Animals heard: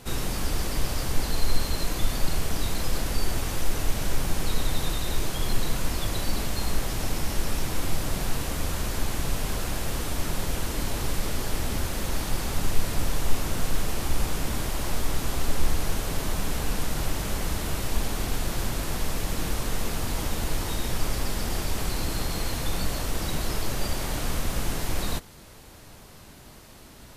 Winter Wren